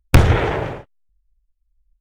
Tank Firing
army, attack, bang, boom, cannon, canon, destroy, destruction, fire, firing, military, shot, tank